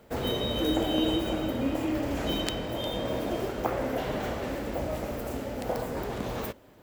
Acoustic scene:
subway station